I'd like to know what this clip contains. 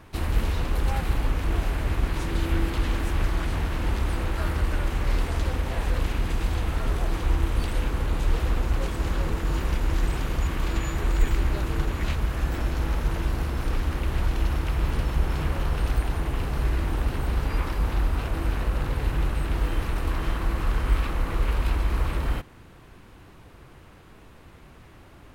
wide winter street with some children and garbage truck
Wide street at winter evening. Snow footsteps, children, crowd walking and talking russian. Garbage truck arriving at the background.
Recorded with pair of DPA4060 and Tascam DR-100 MKII in pseudo-binaural array